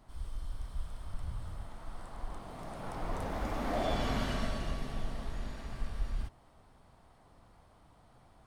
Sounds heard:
bus, motor vehicle (road), vehicle